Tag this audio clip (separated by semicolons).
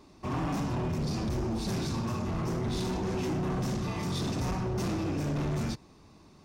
Galaxy-Nexus; rumble; concert; live-record; phone-record; Boris-Grebenshikov; wheeze; Grebenshikov; live